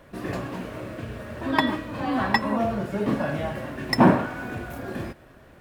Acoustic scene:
crowded indoor